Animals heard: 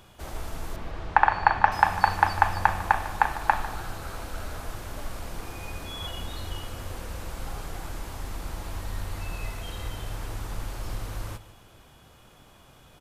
Hermit Thrush, Pine Warbler, Yellow-bellied Sapsucker